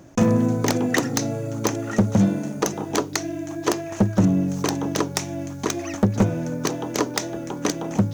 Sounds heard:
acoustic guitar, human voice, guitar, plucked string instrument, musical instrument, music